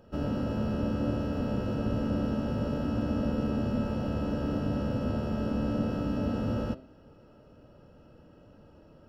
airplane-interior-volo-inflight medium
this bank contains some cabin recordings by a contact mic placed in different locations.
recorded by a DY piezo mic+ Zoom H2m